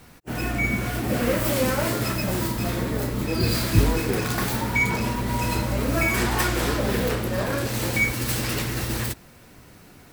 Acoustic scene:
crowded indoor